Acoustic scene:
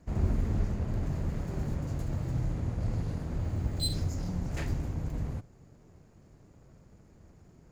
bus